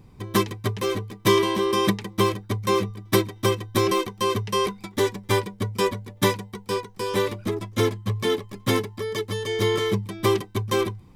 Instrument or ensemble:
acoustic guitar